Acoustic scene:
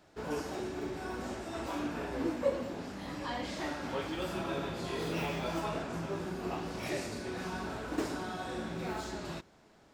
cafe